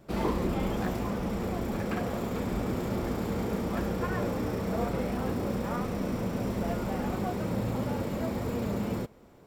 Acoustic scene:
subway